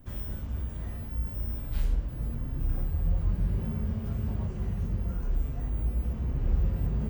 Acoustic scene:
bus